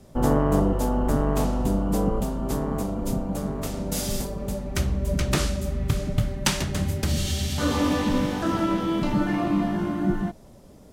Smooth Science Groove-106-G
Nice driving, smooth groove in the key of G. 106 BPM. Ambient, atmospheric, cosmic. Has a science vibe to it, good for lead-ins and for plateaus.
ambient, atmosphere, atmospheric, cosmic, driving, g, groove, key, science, synths, technology